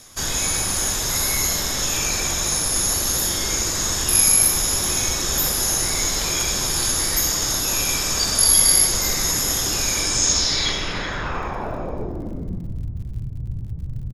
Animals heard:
Hauxwell's Thrush